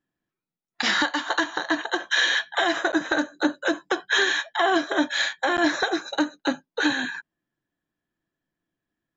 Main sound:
laughter